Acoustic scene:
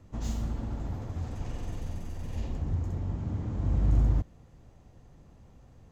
bus